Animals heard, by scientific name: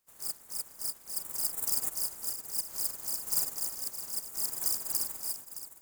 Gryllus campestris